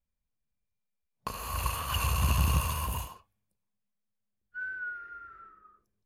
Male Snore 1
man-snoring, sleeping-male, snore, man-snores, sleep, male-snores, honk, male-snore, sleeping-man, male-snoring, nose, sleeping, snores